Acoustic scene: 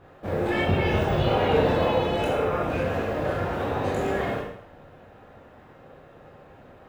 crowded indoor